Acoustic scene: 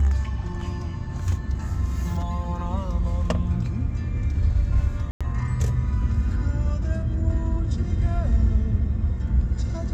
car